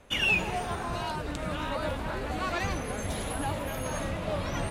Marcha estudiantil 14 julio - 12 ultimos gritos
últimos gritos.
Paco, entiende, no somos delincuentes,
el unico que roba es el presidente.
Ohh, nos portamos bien, super bien
a ver a ver quien lleva la batuta.
poropopo,
a los verdes me los fumo
santiago, nacional, exterior, lejos, people, calle, crowd, marcha, gritos, paro, protesta, protest, gente, chile, strike